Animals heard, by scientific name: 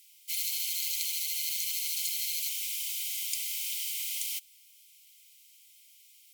Poecilimon ebneri